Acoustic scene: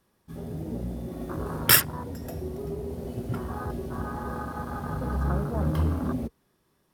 restaurant